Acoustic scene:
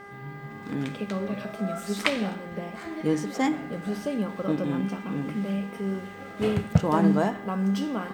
crowded indoor